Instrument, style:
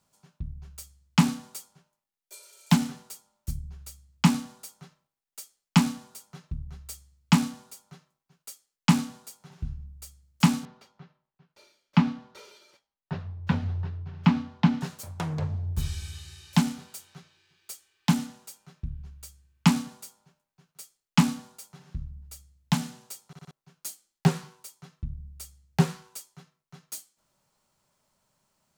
drum kit, country